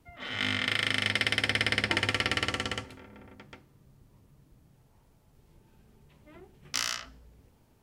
Porta rangendo, vários takes.